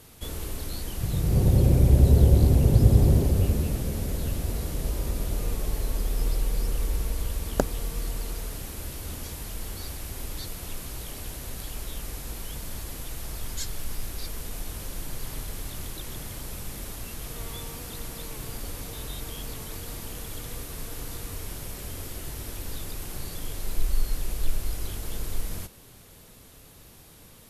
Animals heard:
Eurasian Skylark, Hawaii Amakihi